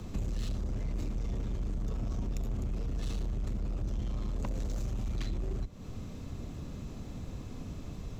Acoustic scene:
bus